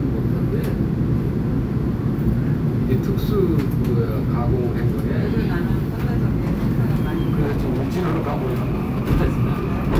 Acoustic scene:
subway